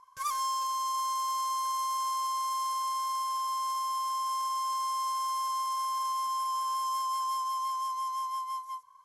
Flute Dizi C all notes + pitched semitones